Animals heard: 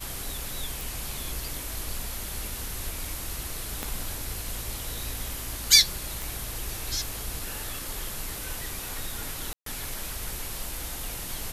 Hawaii Amakihi